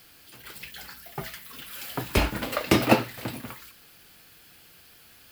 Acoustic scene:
kitchen